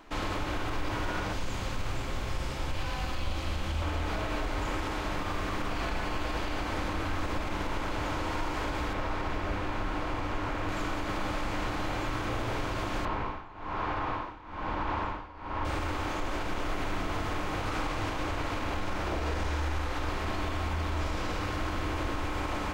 Thailand hotel hallway heavy some ventilation +distant city skyline, traffic, hotel activity, birds, voices, guy walk by and doors open, close